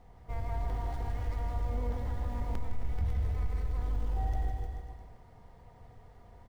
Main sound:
mosquito